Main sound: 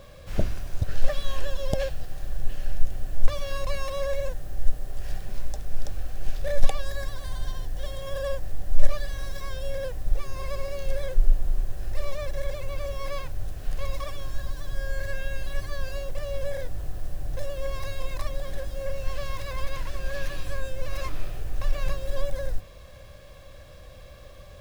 mosquito